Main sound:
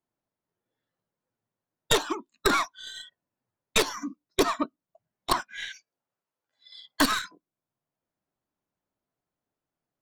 cough